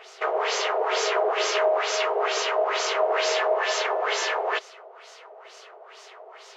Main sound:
fan